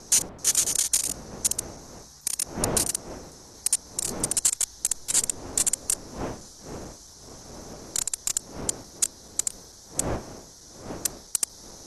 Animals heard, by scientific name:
Magicicada cassini